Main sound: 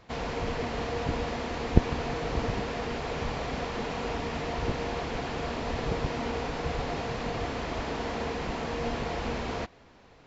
fan